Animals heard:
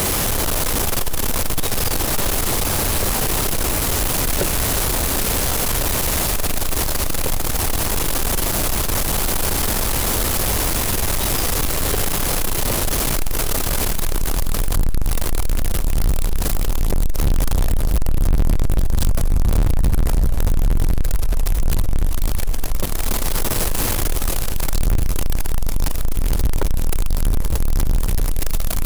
Hawaii Amakihi